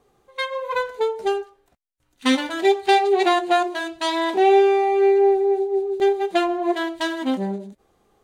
Cuban Style Saxophone Loop
A few samples of a saxophone from Logic Pro X I made into one loop. Good for jazz or lo-fi.